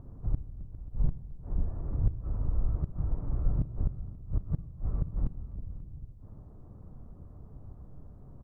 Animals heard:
Canada Goose